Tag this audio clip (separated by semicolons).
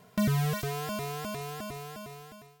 8-bit; 8bit; arcade; chip; decimated; game; lo-fi; retro; square; squarewave; video; video-game; videogame; wave; waveform